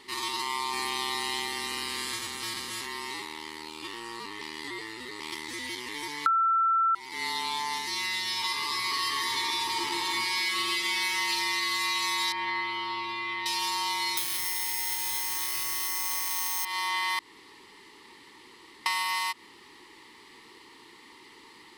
An Guitar From Grassy Swamp
hi
Antarctica, Guitar